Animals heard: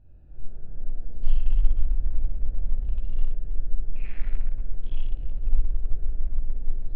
Hairy Woodpecker, Red-eyed Vireo, Veery